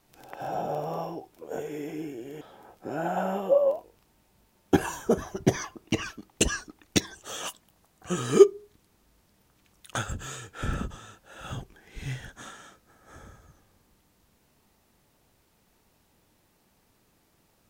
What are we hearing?
Man begs to be saved while dying.